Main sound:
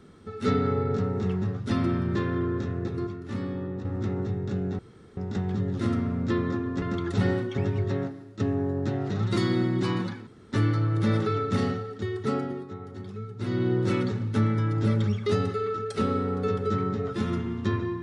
guitar